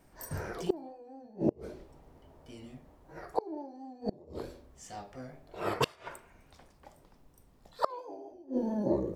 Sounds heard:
dog, domestic animals and pets, animal